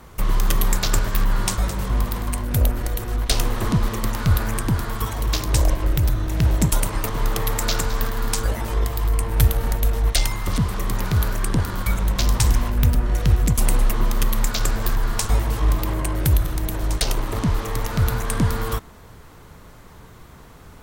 repetitive loop acidized and rendered in high quality.
ambient, beats, drone, idm